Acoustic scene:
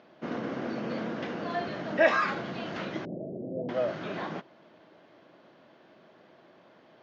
subway